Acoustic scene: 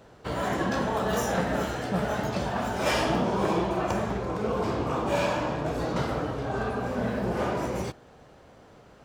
restaurant